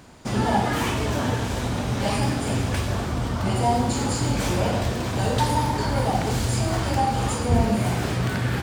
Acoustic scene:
crowded indoor